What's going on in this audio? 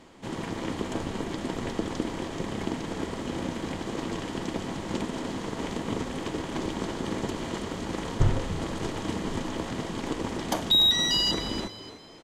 The sound of something boiling, then stirring sounds
kitchen, stir